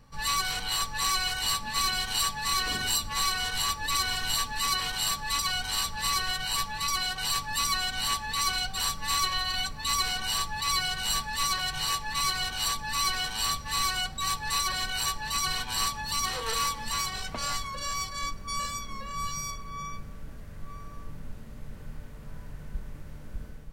Old plastic ventilator squeaking in a window
An old plastic ventilator ist being opened and closed. You hear the blades spinning from the incoming air.
Recorded in Genoa, Italy.
vent, recording, weird, ventilator, fieldrecording, field-recording, air-conditioning, blowing, noise, conditioning, ventilation, squeeking, squeaking, field, blow, air, fan, wind